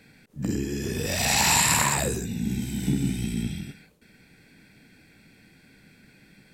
Zombie tries to talk
Inhuman creature zombie-like gasps. Zombie voices acted and recorded by me. Using Yamaha pocketrak W24.
inhuman, breath, snort, undead, brute, male, zombie, chock, horror, beast, gasps, moan